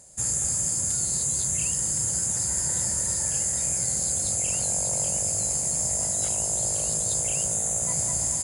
Crickets and birds in a field and trees on a quiet road.